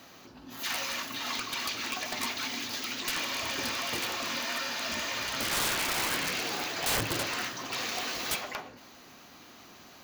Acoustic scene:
kitchen